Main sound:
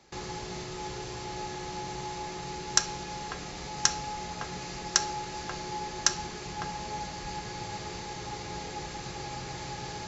valve